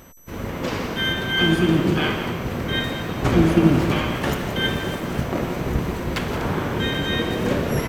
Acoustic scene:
subway station